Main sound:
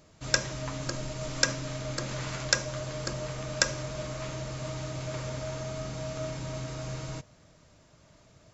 valve